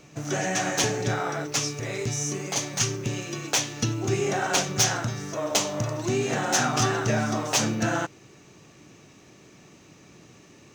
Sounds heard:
acoustic guitar, drum, human voice, percussion, musical instrument, music, guitar, plucked string instrument